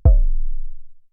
Just some hand-made analog modular kick drums
Kick, Modular, Synth, Analog, Recording